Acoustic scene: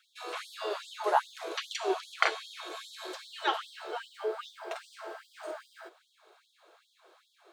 restaurant